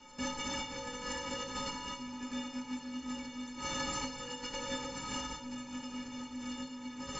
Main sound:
slide rail